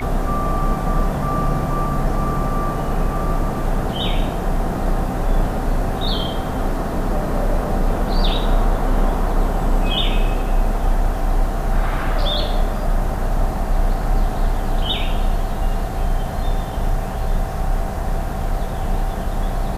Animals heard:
Blue-headed Vireo, Common Yellowthroat, Hermit Thrush, Purple Finch